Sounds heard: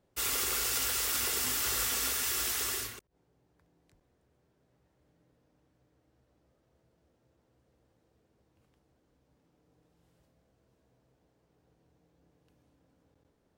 running water